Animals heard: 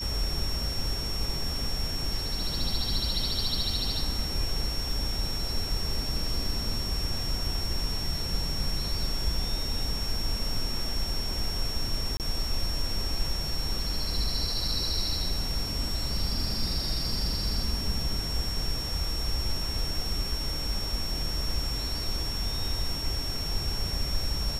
Eastern Wood pewee, Pine Warbler